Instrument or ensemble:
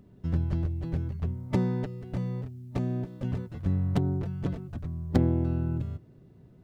acoustic guitar